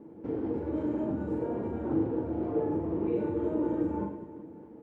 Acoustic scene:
cafe